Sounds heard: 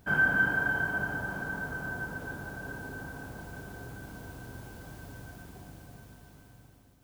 piano, keyboard (musical), musical instrument, music